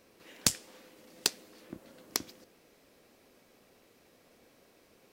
Real life punching of skin